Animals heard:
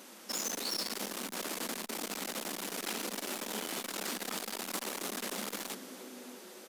Brown Creeper